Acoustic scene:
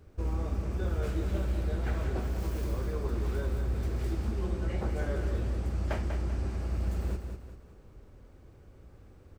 bus